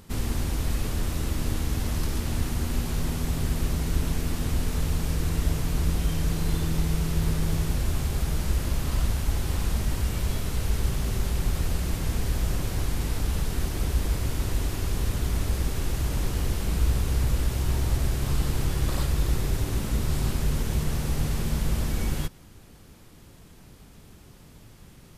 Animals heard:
Hermit Thrush